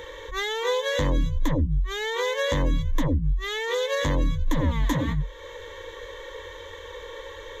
Gravity Drop
pad, synth